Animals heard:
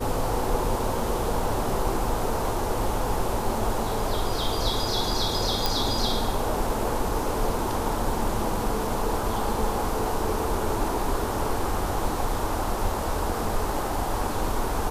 Ovenbird